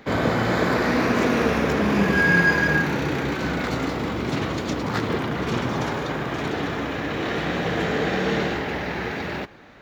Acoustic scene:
street